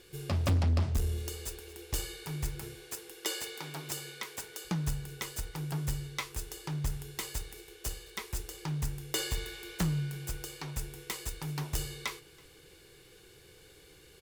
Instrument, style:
drum kit, afrocuban